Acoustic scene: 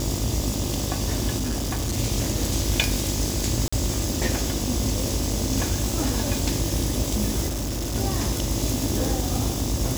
restaurant